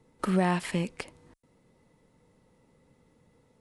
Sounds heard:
female speech and woman speaking, speech, human voice